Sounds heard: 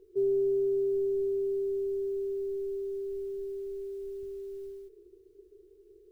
electric guitar, bass guitar, guitar, plucked string instrument, musical instrument, music